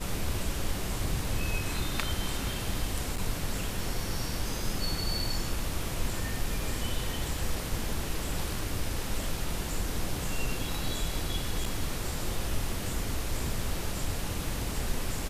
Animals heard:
Black-throated Green Warbler, Hermit Thrush